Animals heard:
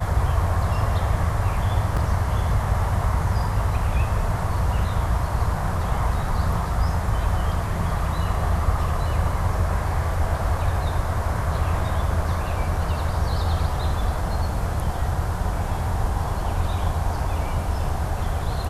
Common Yellowthroat, Gray Catbird